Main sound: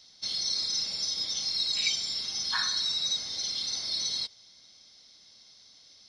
bird chirp